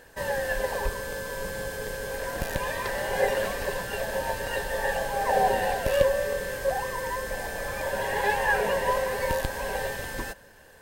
alien girls voices modulation chorus
electronic algorithmic sonic objects